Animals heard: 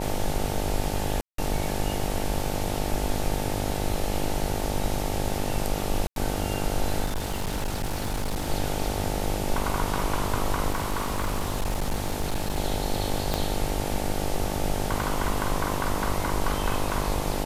Ovenbird, Yellow-bellied Sapsucker